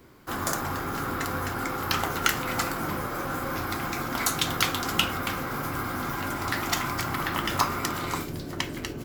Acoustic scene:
restroom